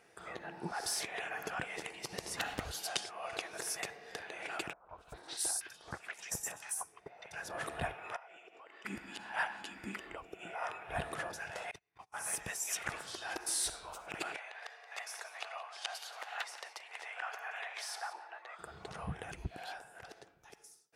Demonic voice 002
Quick reverse reverb on a few layers of Swedish lines i was doing for a roleplay game. Enjoy.
anxious, phantom, Gothic, spooky, dramatic, nightmare, scary, bogey, hell, haunted